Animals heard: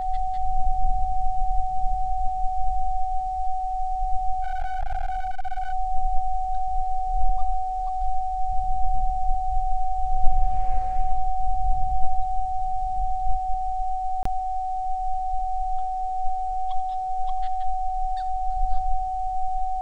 Hawaiian Petrel